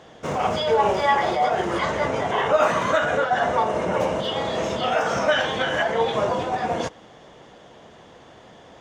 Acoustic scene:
subway